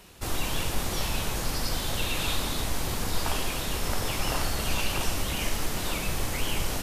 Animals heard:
Black-capped Chickadee, Black-throated Green Warbler, Red-eyed Vireo, Scarlet Tanager